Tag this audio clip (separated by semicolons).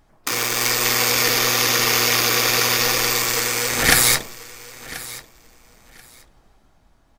unlock; buzzer; door; ext; apartment